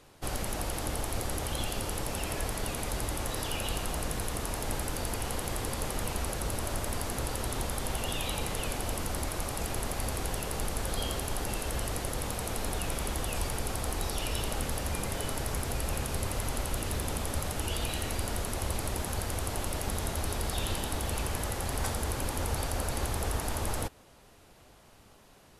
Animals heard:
Red-eyed Vireo, Tufted Titmouse